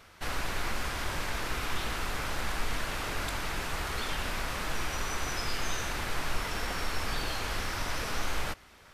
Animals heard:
Black-throated Blue Warbler, Black-throated Green Warbler, Red-eyed Vireo